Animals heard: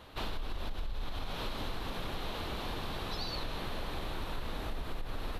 Hawaii Amakihi